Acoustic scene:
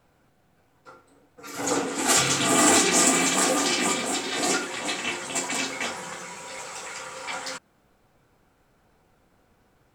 restroom